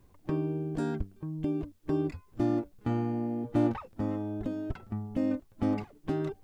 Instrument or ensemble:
acoustic guitar